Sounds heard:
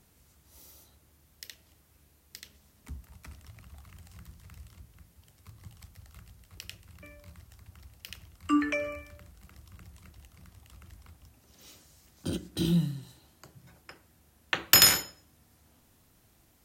keyboard typing, phone ringing